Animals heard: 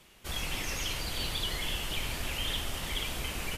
American Robin, Hermit Warbler